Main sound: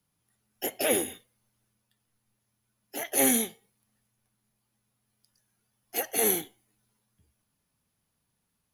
throat clearing